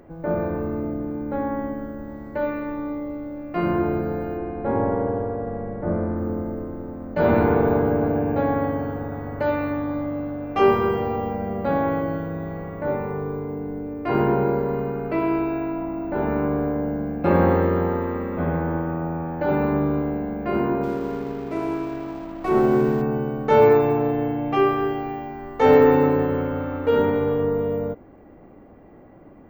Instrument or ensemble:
solo piano